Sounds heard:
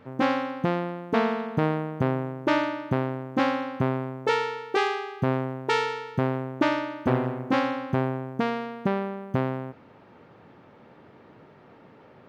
keyboard (musical), musical instrument, music